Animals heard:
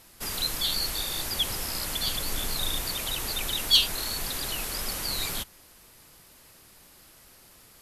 Eurasian Skylark, Hawaii Amakihi